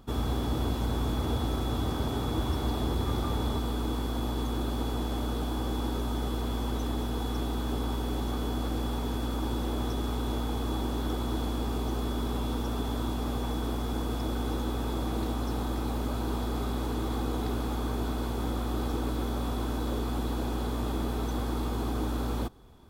A noisy refrigerator